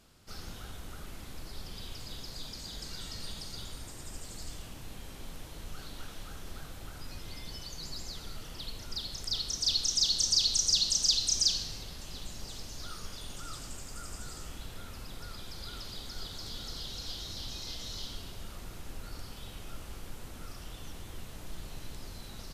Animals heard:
American Crow, Black-throated Blue Warbler, Chestnut-sided Warbler, Ovenbird, Red-eyed Vireo, Tennessee Warbler